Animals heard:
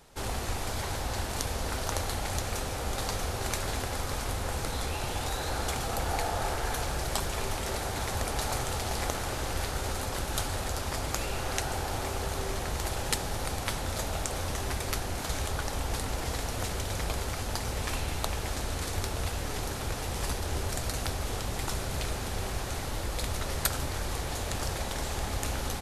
Eastern Wood-Pewee, Great Crested Flycatcher